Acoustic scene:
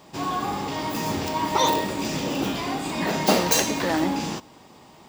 restaurant